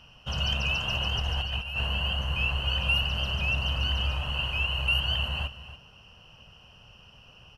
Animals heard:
Swamp Sparrow